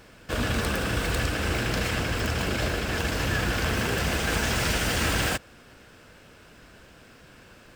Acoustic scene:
residential area